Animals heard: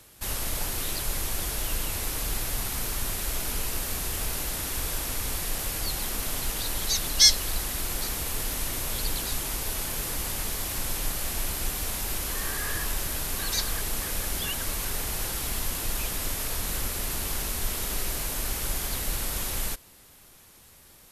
Erckel's Francolin, Eurasian Skylark, Hawaii Amakihi